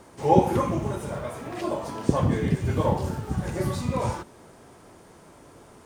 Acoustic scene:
crowded indoor